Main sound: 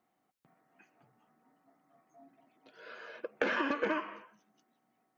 cough